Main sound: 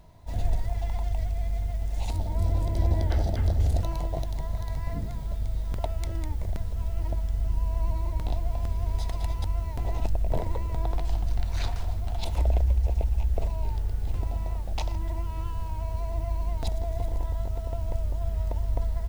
mosquito